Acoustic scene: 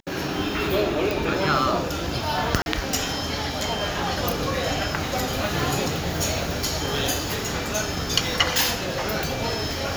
crowded indoor